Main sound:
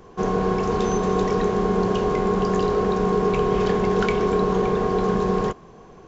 pump